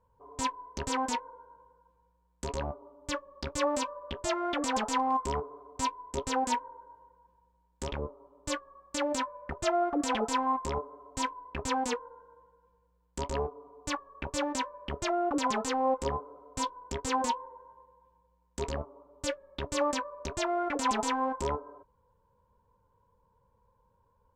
Funky loop bit